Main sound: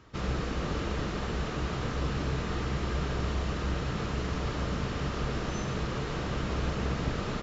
fan